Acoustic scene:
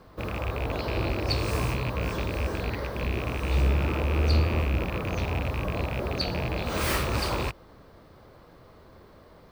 park